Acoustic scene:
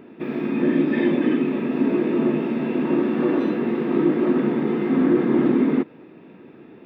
subway